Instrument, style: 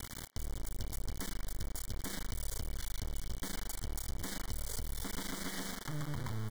drum kit, hiphop